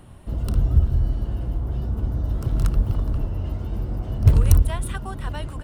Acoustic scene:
car